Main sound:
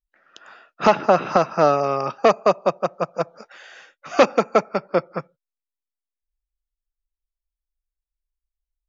laughter